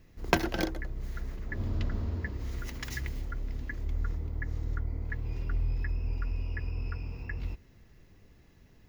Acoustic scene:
car